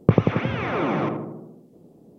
Alien Weapon 017 echo
Sounds like an alien weapon, laser beam, etc.
Processed from some old experiments of mine involving the guiar amp modelling software Revalver III. These add some echo added for extra cheezy sci-fi effect.
Maybe they could be useful as game FX.
See pack description for more details.
amp-VST, Revalver-III, beam, FX, alien, weapon, amplifier, game, experimental, amp-modelling, sci-fi, laser, arifact, virtual-amp